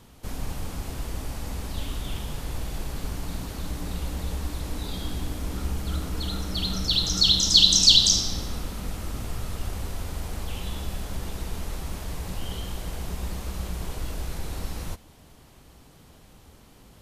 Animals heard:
American Crow, Blue-headed Vireo, Ovenbird